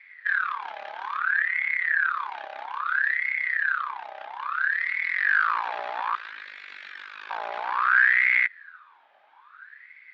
Motor 2 TASCAM 0245
A single Mercury Verado 300 Hp outboard motor, recorded with Tascam DR-60D. Starting and running out of water.
300, boat, Hp, Mercury, motor, Outboard, Verado